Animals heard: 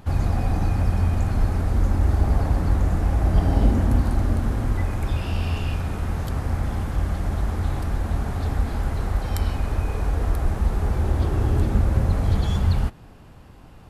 Blue Jay, Common Grackle, Northern Cardinal, Red-winged Blackbird, unidentified bird